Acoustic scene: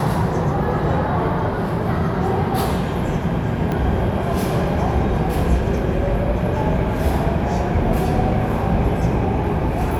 subway station